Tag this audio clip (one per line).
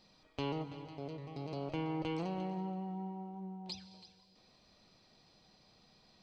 electric-guitar
musical-instruments